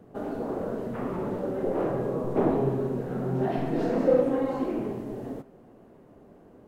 Hallway 1(people chatting in another room, voices)
Hallway ambience with people talking in the background.